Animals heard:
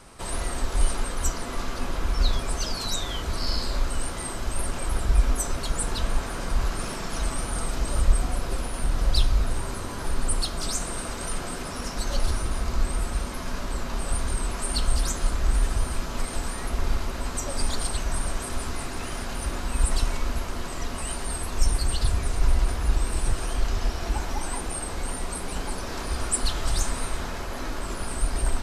Bananaquit, Rufous-collared Sparrow, Silver-beaked Tanager